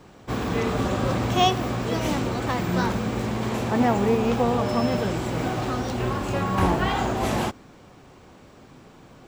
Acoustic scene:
cafe